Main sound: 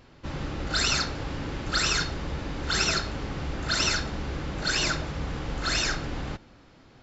slide rail